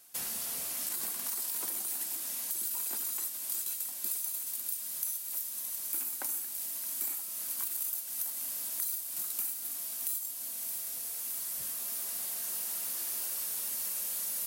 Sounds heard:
cutlery dishes, running water, vacuum cleaner